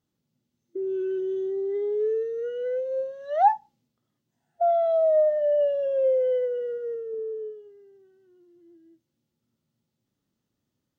A cartoony rise and fall sound effect made with my mouth.